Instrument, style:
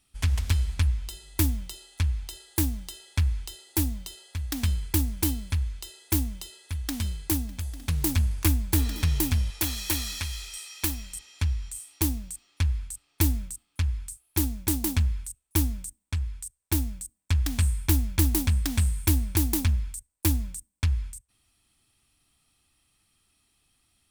drum kit, rock